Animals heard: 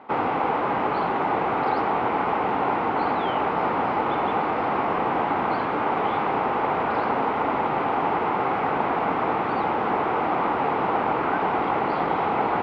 Dusky Flycatcher, Evening Grosbeak